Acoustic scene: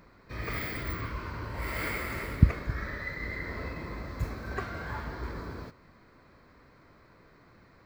residential area